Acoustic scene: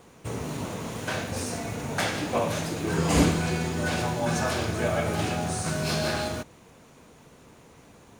cafe